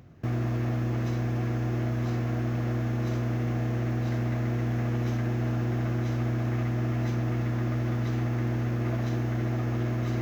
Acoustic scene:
kitchen